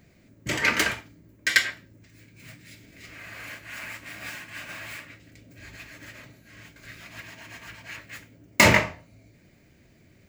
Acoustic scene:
kitchen